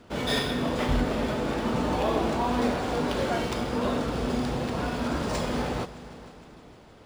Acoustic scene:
crowded indoor